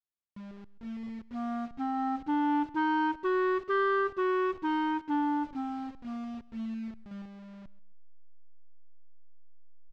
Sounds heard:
wind instrument and woodwind instrument, musical instrument, music